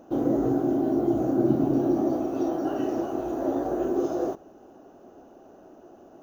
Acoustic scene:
park